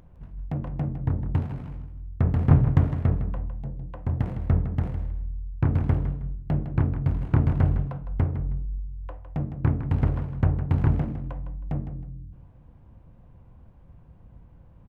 War Drums 2
This is my improv at the keyboard sped up to 210 bpm and processed through the Vita virtual synthesizer as "Soundtrack Percussion".
210-bpm, drum, drums, ethnic, improvised, percussion, percussive, rhythm, synth, synthesizer, war